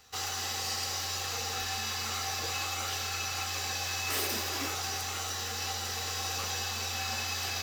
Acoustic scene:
restroom